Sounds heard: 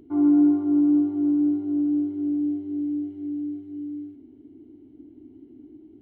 piano, keyboard (musical), musical instrument, music